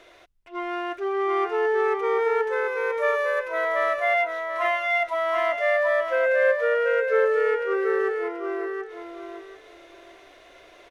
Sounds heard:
wind instrument and woodwind instrument, musical instrument, music